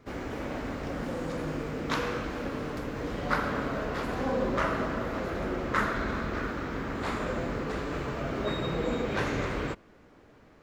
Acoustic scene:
subway station